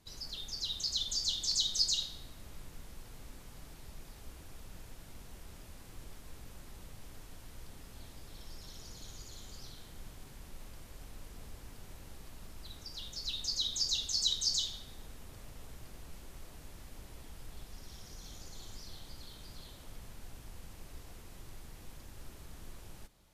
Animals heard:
Northern Parula, Ovenbird